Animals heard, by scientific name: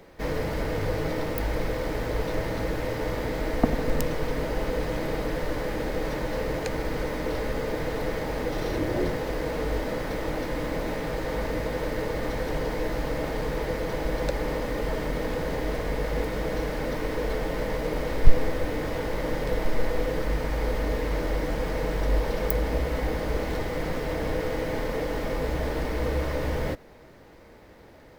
Isophya obtusa